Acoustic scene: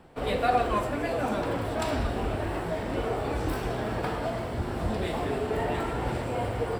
crowded indoor